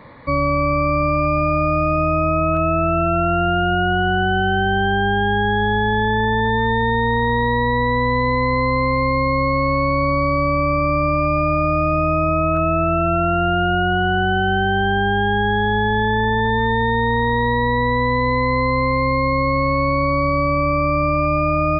Rising Shepard tone 60sec (take 2)
This is a smoothly rising Shepard tone that I created using Adobe Audition 3's tone generator. I generated the tone as sine waves in 7 different octaves and mixed the results together. The period of repetition is 10 seconds.
(This is a second version in which I removed the phase variance, making the sound monophonic for all practical purposes).
mono, phase, rising, shepard, sine, sine-wave, tone